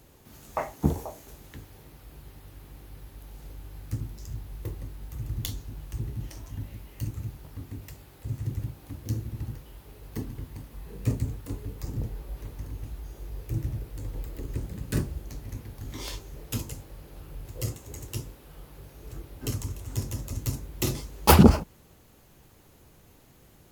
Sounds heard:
keyboard typing